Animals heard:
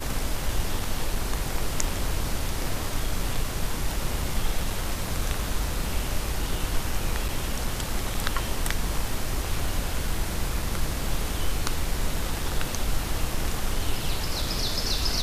Ovenbird